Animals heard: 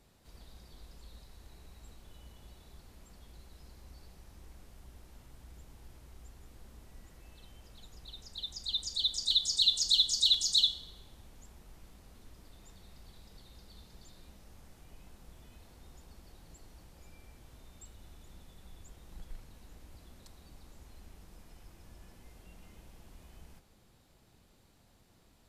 Black-throated Blue Warbler, Hermit Thrush, Ovenbird, Red-breasted Nuthatch, Winter Wren